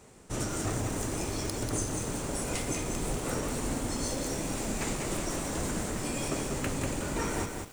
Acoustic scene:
crowded indoor